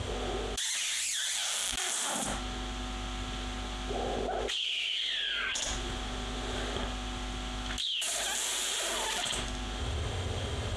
A man kissing this great platform for free sounds :*
funny, human